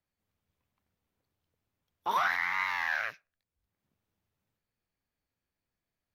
A few different options for a high monster/creature scream, or maybe it's just me after a project crash. It's fun to be a monster.